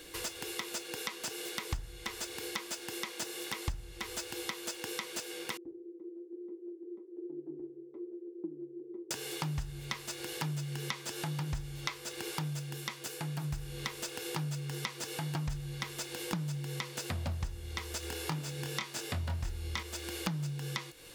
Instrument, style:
drum kit, afrocuban